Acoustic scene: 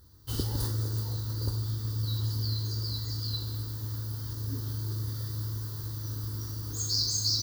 park